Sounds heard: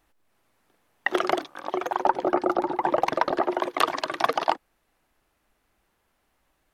liquid